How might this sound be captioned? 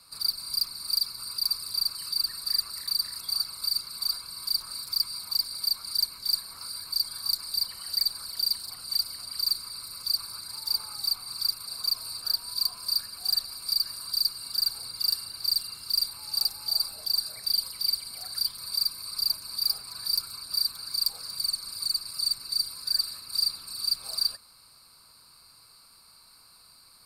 COUNTRY NIGHT CRICKETS
At a friend’s garden at night (23h12). Les Ravières (center of France) , 2018/5/26. Recorded with a Rode NT4, Sound Devices 302 and Olympus LS 100, flat, countryside mood with a lots of crickets (le « grillon bourbonnais »), frogs at the background and sometime an owl.
ambience, field-recording